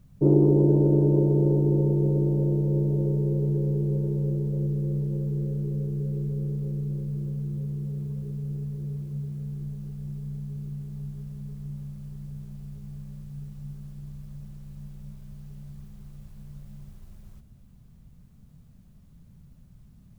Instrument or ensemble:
gong